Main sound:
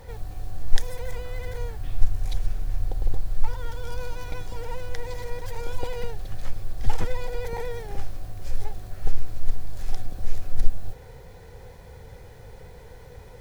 mosquito